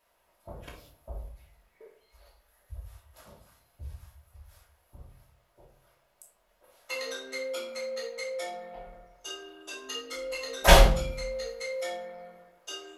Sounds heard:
door open close, footsteps, phone ringing